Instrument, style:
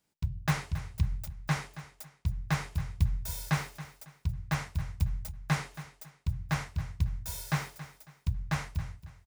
drum kit, rock